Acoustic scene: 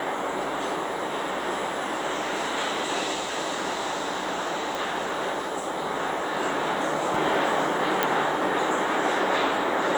elevator